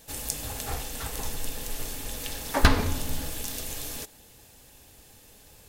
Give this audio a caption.
Kitchen Cooking Noises & Ambience
In my kitchen cooking
ambience, cook, cooking, kitchen